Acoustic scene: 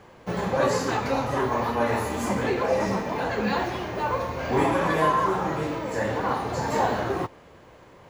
crowded indoor